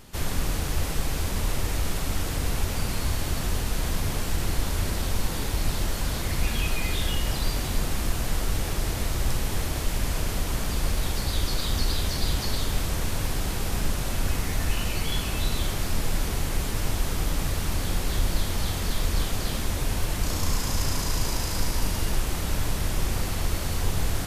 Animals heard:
Broad-winged Hawk, Ovenbird, Red Squirrel, Swainson's Thrush